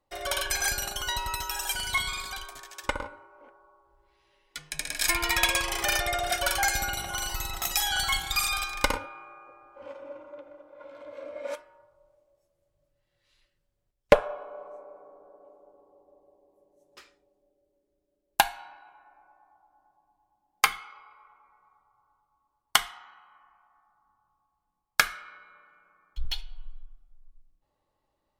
Horror Harp
Multiple sounds of a modified auto-harp with bowed effects. Utilizing time-based effects such as reverb, and delay can turn this into a creepy atmospheric layer.